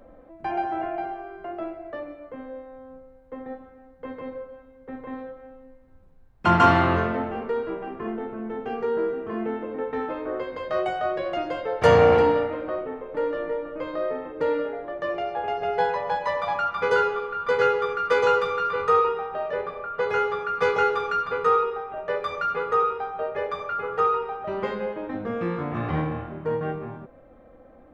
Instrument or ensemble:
solo piano